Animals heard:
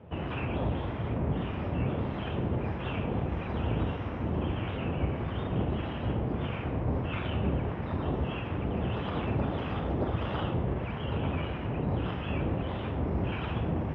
Black-and-white Warbler, Black-throated Blue Warbler, Chestnut-sided Warbler, Ovenbird, Red-eyed Vireo